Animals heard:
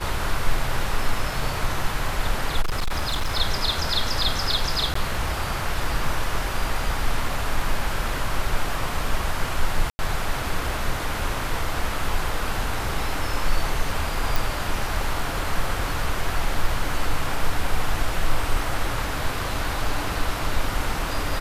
Black-throated Green Warbler, Ovenbird